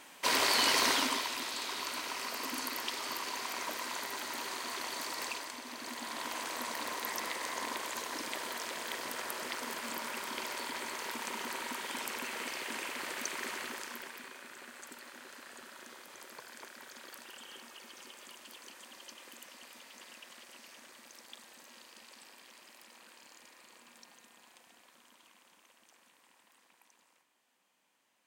clay-in-water
What happens when you throw a small brick of dry clay in the water? Of course it will dissolve. Nothing special you think? Just listen. Unforgettable experience.
bobbles, bubbles, stomach, dissolve, water, dissolving